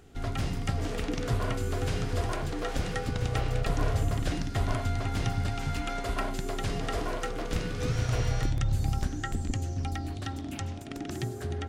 Indian reality
Feel the hectics of the Indian subcontinent.
Made with Grain Science and Vogue MK2 apps and Apple loops, edited in Garageband,